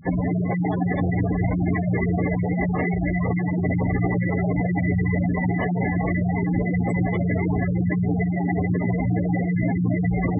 night ambience at home
soundscape, night, noise, field-recording